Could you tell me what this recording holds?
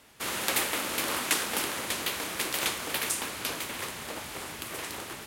Kolkata, India, medium rain falling on Fiber Roof at midnight.
Recorded with Zoom H4N.